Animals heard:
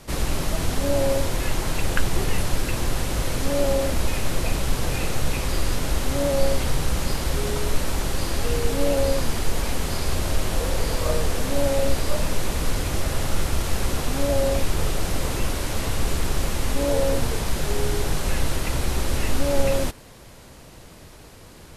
unidentified bird